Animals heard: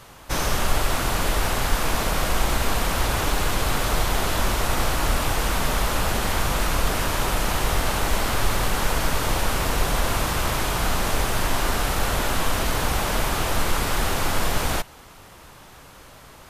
Black-throated Blue Warbler